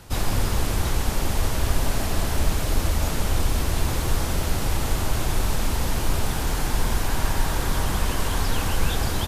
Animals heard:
Purple Finch, Red Crossbill, Yellow-rumped Warbler